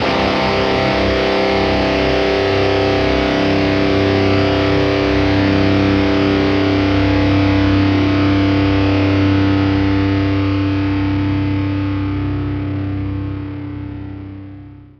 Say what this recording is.
C2 Power Chord Open
Distortion, Melodic